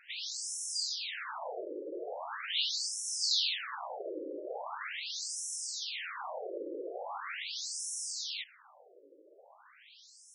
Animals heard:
Black-throated Blue Warbler, Eastern Wood pewee, Ovenbird, Veery